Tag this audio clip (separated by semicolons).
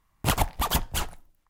0; egoless; natural; noise; scratch; sounds; vol; zipper